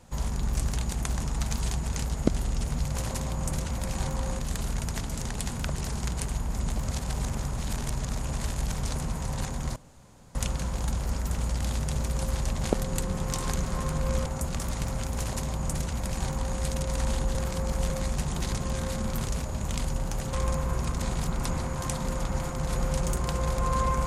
Sounds of the city and suburbs recorded with Olympus DS-40 with Sony ECMDS70P. Rain water runing down a spout from the roof of a building on to a bush after it rained.
drain, field-recording, street, traffic, rain